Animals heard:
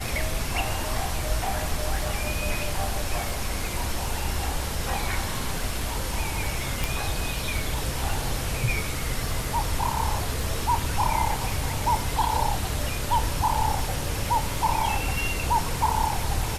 Blue-naped Mousebird, Ring-necked Dove